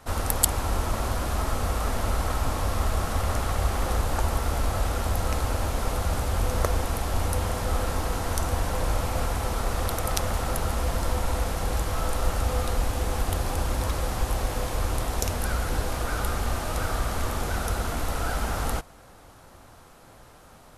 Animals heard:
American Crow, Canada Goose